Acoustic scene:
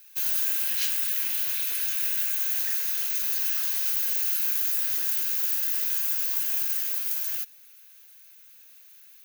restroom